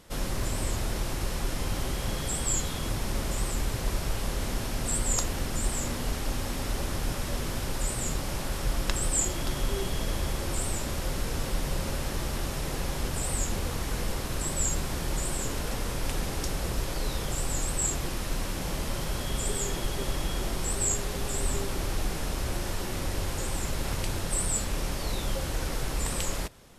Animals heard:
unidentified bird